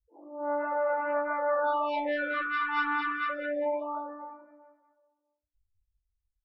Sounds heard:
brass instrument, musical instrument, music